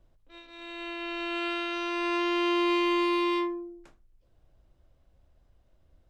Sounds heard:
bowed string instrument, musical instrument, music